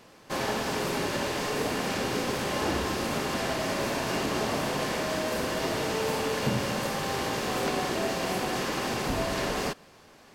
print shop small loud Havana, Cuba 2008